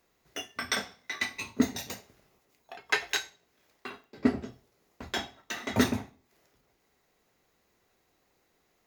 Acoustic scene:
kitchen